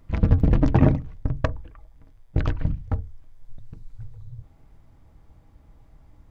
Hose gurgle short
Water draining out of a long garden hose made these funny gurgles when putting an ear up to the hose. Could possibly be used for gastrointestinal distress :0